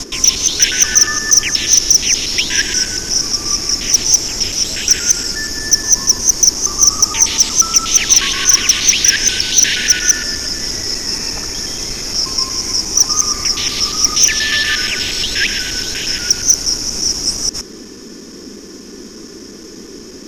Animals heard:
Buff-breasted Wren, Gray Antbird, Screaming Piha